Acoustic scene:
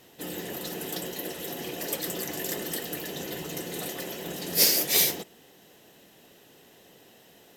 restroom